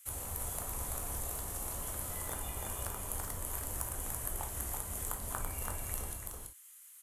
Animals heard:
Wood Thrush